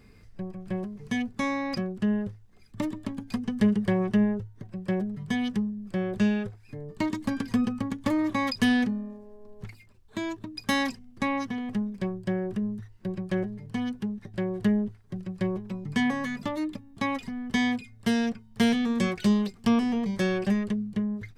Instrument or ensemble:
acoustic guitar